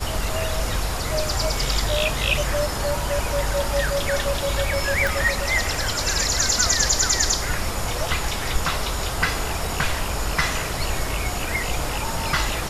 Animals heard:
Emerald-spotted Wood-Dove